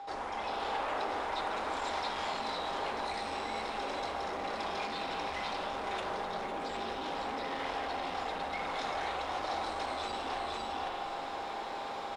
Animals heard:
Common Grackle, Red-winged Blackbird